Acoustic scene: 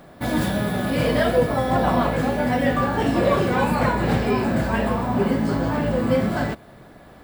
cafe